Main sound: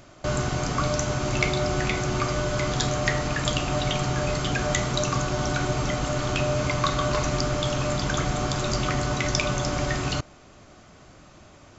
pump